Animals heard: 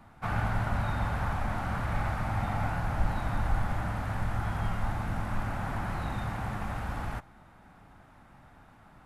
Blue Jay, Red-winged Blackbird